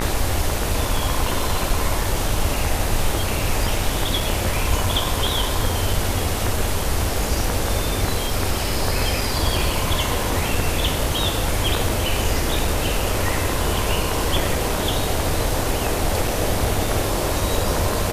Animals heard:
Black-headed Grosbeak, Orange-crowned Warbler